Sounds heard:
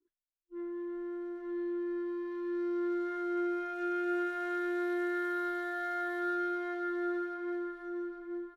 wind instrument and woodwind instrument, musical instrument, music